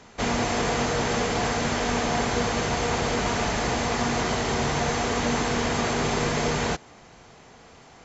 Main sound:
fan